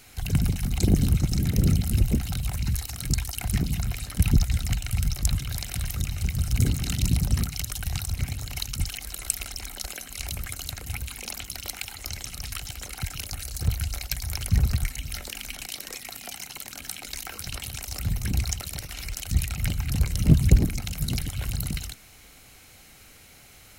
Water trickle
a little fountain i found on the camino de santiago. recording with my phone mic.
ambience, ambient, babbling, brook, bubbling, creek, daytime, drip, field-recording, flow, flowing, forest, gurgle, gurgling, liquid, meditation, meditative, nature, relaxation, relaxing, river, shallow, splash, stream, trickle, trickling, water, woodlands, woods